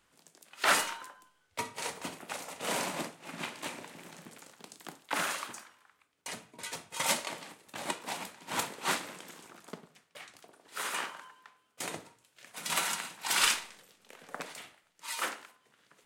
Working with shovel
working-with-shovel, shovel, recording, working, field